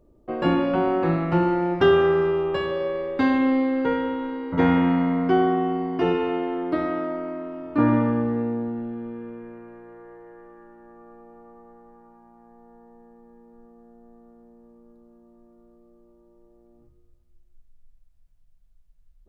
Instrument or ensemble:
solo piano